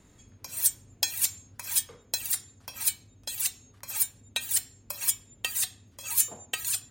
THE RATT24 1
My friend sharpening a knife at different speeds. Using a MKH60 and SoundDevices 744T HD recorder.
knife, sharpen, sharpening-knife, sharpen-knife